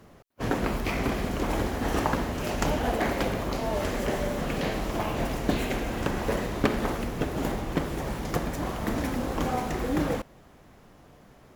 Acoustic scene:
subway station